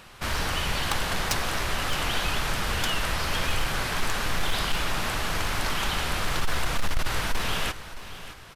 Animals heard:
Red-eyed Vireo, Scarlet Tanager